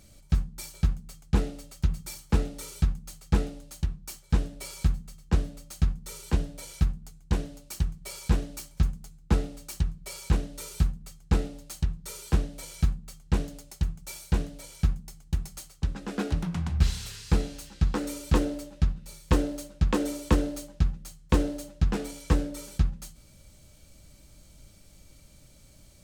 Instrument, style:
drum kit, dance